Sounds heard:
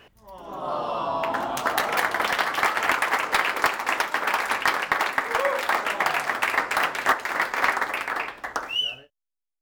applause, human group actions